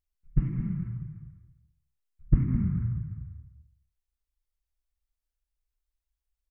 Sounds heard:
explosion